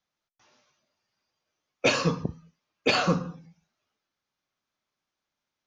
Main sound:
cough